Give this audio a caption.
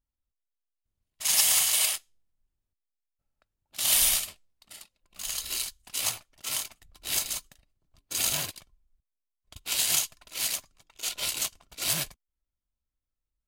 Tin Toys: helicopter normal functioning
This is the recording of little helicopter wind-up tin toy.
This is the sound the little helicopter tin toy emits in normal functioning.
Metal and spring noises.
metallic, spring, toy, metal, tin